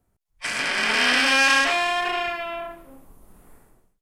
Opening Door squeak
close, creak, creaky, door, handle, old, open, rusty, squeak, squeaky, wood, wooden